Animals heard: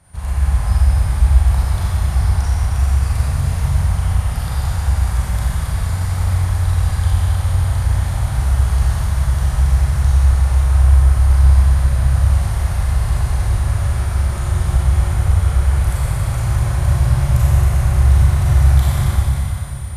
American Goldfinch